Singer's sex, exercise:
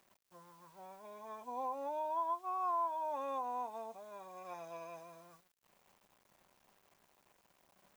male, scales